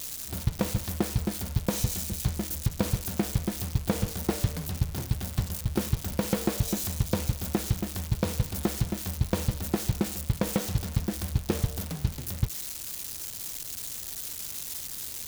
rock groove 110 bpm
Rock groove with toms 110 bpm
loop, drum, rock, rhythm, rhythmic, acoustic-drums, 110-bpm, beat, drum-loop